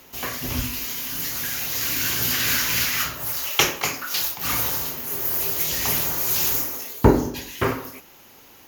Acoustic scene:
restroom